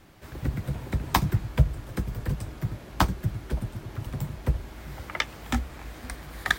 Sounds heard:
keyboard typing